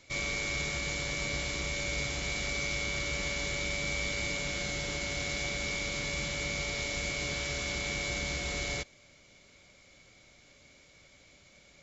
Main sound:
pump